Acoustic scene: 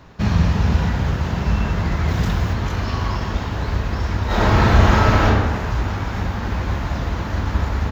residential area